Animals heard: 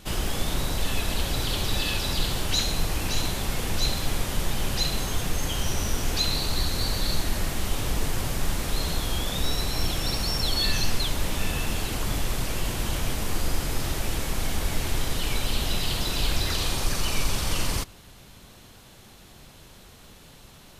American Robin, Black-capped Chickadee, Black-throated Green Warbler, Blue Jay, Common Yellowthroat, Eastern Wood pewee, Ovenbird, Red Squirrel, Red-eyed Vireo